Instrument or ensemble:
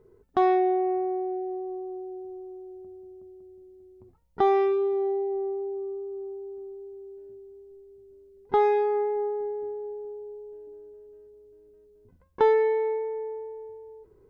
electric guitar